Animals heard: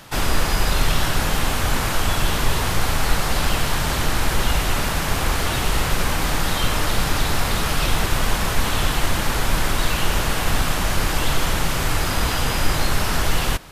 Black-throated Green Warbler, Ovenbird, Red-eyed Vireo